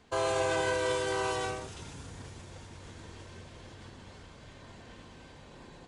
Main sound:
train